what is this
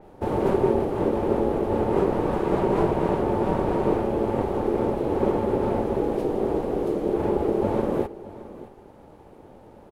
One was capture when I was travvel by the ship across Black Sea. It was a wind passing through my door. Listen to it and realized that everyone Need It! So - take it )